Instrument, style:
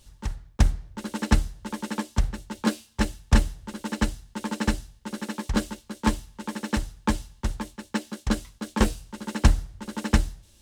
drum kit, jazz